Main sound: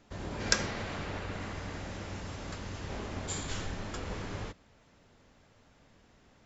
valve